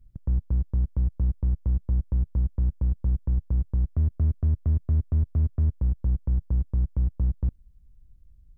one more bassline